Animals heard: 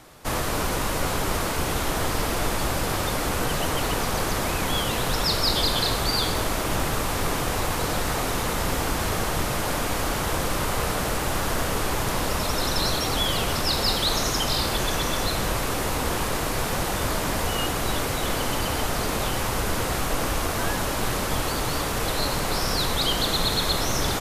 Fox Sparrow, MacGillivray's Warbler